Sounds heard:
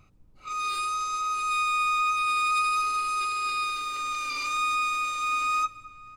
bowed string instrument, musical instrument, music